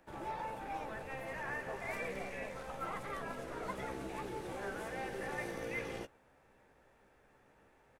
open air market morocco 1
Recording of a open air market in morocco, on a hot sunny day. Walking around and hearing lots going on, almost chaotically
ambiance, ambience, ambient, atmosphere, field-recording, market, marketplace, morocco, noise, people, soundscape, talking